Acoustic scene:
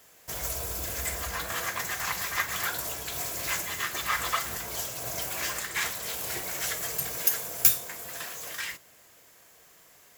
kitchen